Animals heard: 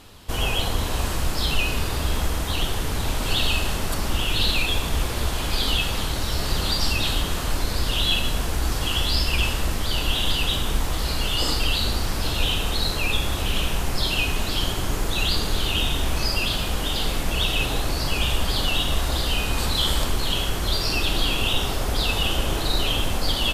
Red-eyed Vireo